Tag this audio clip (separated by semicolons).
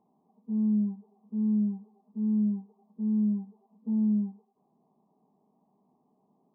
audio-experiments; chirp; cricket-experiments; experiment; experimental; field-recording; insect